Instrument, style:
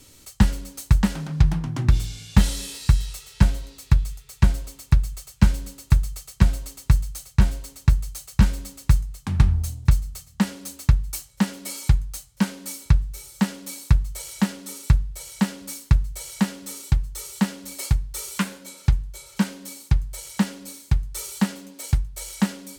drum kit, dance